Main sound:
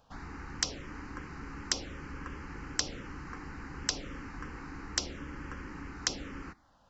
valve